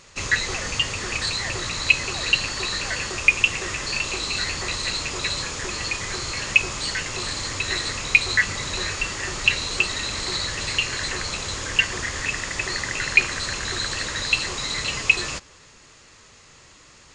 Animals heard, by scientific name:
Boana bischoffi, Boana leptolineata, Physalaemus cuvieri, Sphaenorhynchus surdus